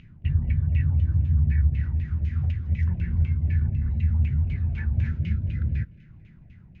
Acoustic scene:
car